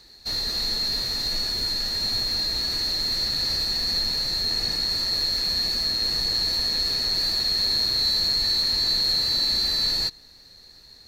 Jet interior ambience JPN
Interior of a jet - wind sound from ventilation in cabin.
interior, jet, ventilation, wind